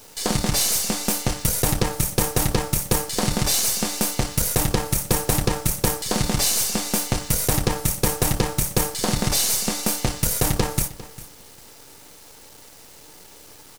Drum loop 1
Tempo is 82. Used these in a personal project. Made with CausticOSX.
beat, drum, drum-loop, dubstep, garbage, groovy, improvised, loop, percs, percussion-loop, quantized, rhythm, rubbish, sticks, tamax, trance